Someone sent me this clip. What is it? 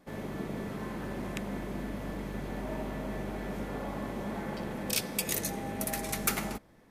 Vending Machine ADM
Purchasing of a snack at a vending machine
dispense, vending-machine, snack